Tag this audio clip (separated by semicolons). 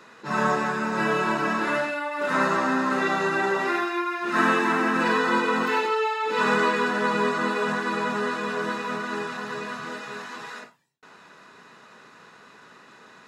fantasy; levelup; adventure; rpg; game; success; victory; piano